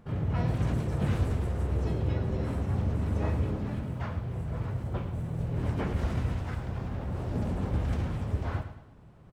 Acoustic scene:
bus